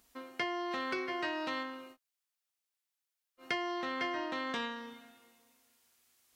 Jazz Piano Run
music, piano, jazz